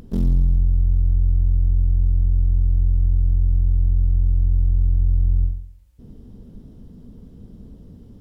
TX81z Home Base F1
This is a raw wave multi-sample created with a Yamaha TX81z FM synthesizer. It is a dirty sort of bass sound which is gritty at the start and gets rounder at the end. The file is looped correctly so it will play in your favorite sampler/sample player. The filename contains which root note it should be assigned to. This is primarily a bass sound with notes from C1 to D2.
bass, digital, dirty, fm, grit, loop, multi-sample, multisample, raw, sound-design, synth, tx81z, wave, yamaha